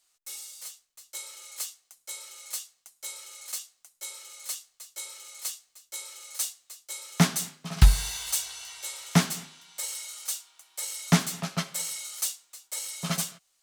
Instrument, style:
drum kit, jazz